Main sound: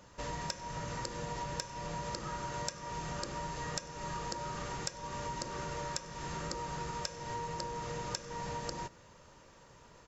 valve